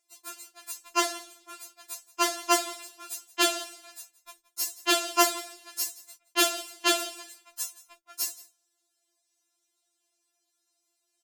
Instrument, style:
drum kit, funk